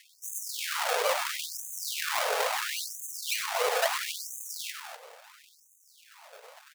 Sitting inside of a Gautrain Bus, South Africa
This was recorded on a bus with a moderate amount of people inside, periodically hopping on and off. Expect periods of slightly audible conversations.
ambiance, bus, drive, field-recording, night, OWI, people, road, stereo, vehicle, zoom-portable-audio-recorder